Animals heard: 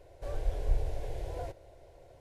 Canada Goose